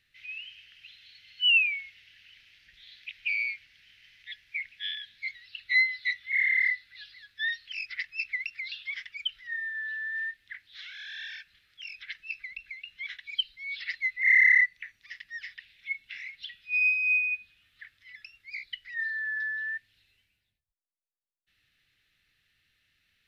bird sound Pyrrhula pyrrhula